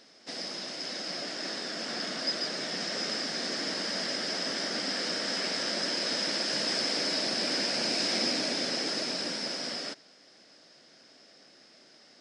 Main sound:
waves